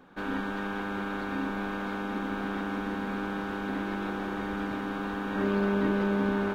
Contact mic recording
mic, recording, contact, Field